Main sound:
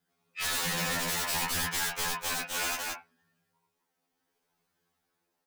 laughter